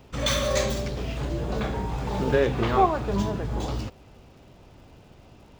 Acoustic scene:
restaurant